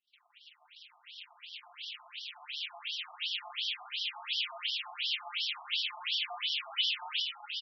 I was playing a bit in LMMS and I came up with a few risers